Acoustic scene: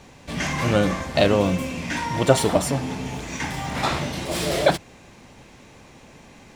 restaurant